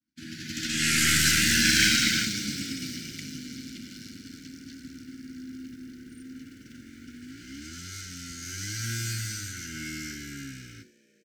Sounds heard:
motorcycle, engine, motor vehicle (road), vehicle